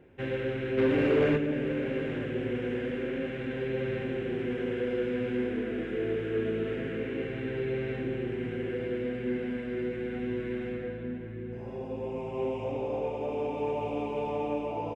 Musica de ambiente
Audio, Clase, Tarea